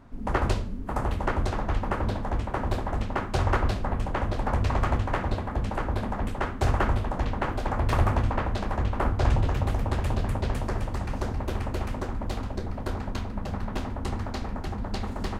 A Spanish male dancer dances a long tour de force of of rapid unaccompanied changing rhythms with applause and calls of 'olé' at the end.